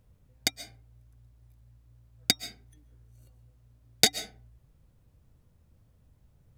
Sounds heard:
tap, glass